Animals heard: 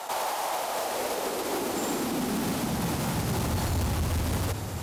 Black-throated Green Warbler, Brown Creeper